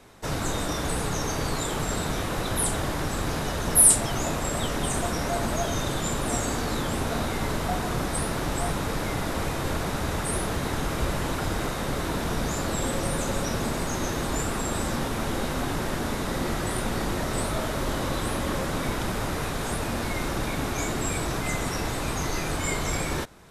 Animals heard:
Steely-vented Hummingbird, Yellow-backed Oriole